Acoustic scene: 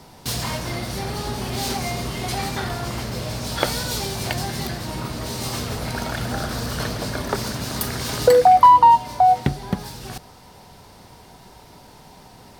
restaurant